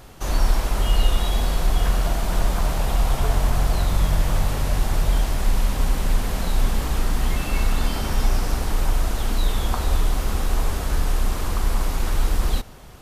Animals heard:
Blue-headed Vireo, Brown Creeper, Hermit Thrush, Northern Parula, Red-winged Blackbird